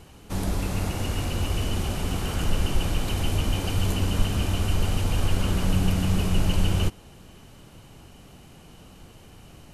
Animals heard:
Northern Flicker